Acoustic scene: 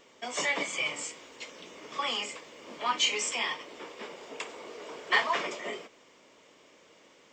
subway